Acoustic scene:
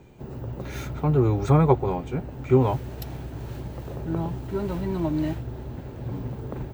car